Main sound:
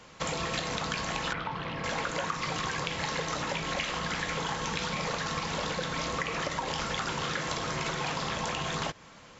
pump